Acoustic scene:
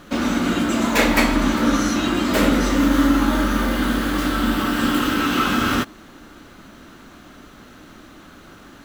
cafe